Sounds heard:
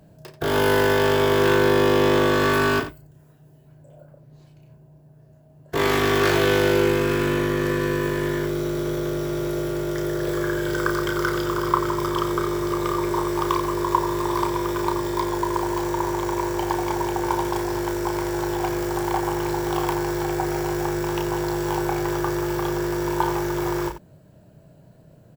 coffee machine